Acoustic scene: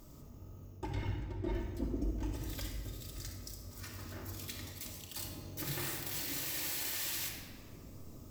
kitchen